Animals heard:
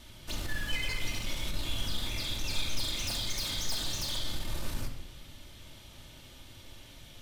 Ovenbird, Rose-breasted Grosbeak, Wood Thrush